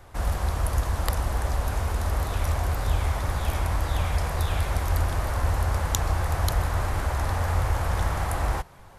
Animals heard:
Northern Cardinal